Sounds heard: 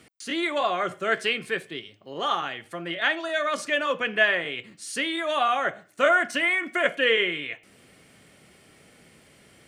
human voice